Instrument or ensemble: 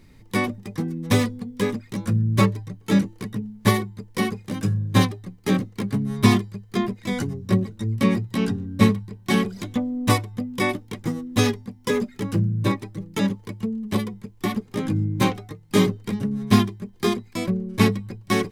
acoustic guitar